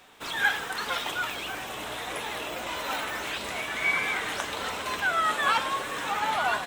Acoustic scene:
park